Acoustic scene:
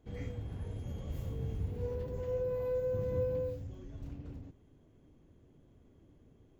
bus